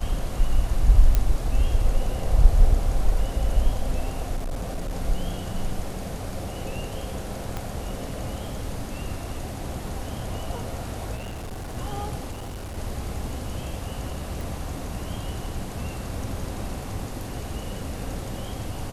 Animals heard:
Canada Goose